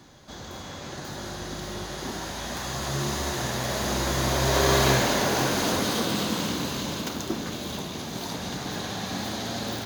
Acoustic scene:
residential area